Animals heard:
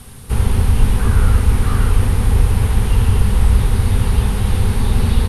American Crow, Hermit Thrush, Ovenbird, Red-eyed Vireo